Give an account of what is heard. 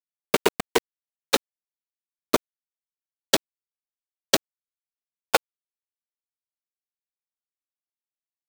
Rifle Bullet Shots in Afghanistan [RHdOtB0cTus]
Gun shots by modern armed soldiers.
Note that while the video uploader may not be a soldier, the video material was made by an US Army soldier during duty.
burst, military, target, arms, m16, bursting, firefight, bullet, projectile, pistol, fire, gun, shooting, rifle, bullets, armed, targeting